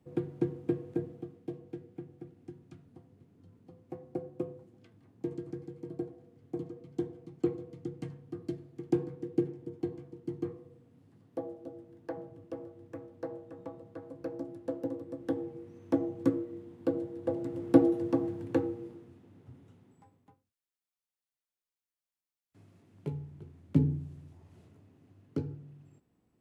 Playing various Asian drums in a Tokyo Museum in May 2008 on a Zoom H4. Some single hits but mainly rhythms. Light eq and compression added in Ableton Live.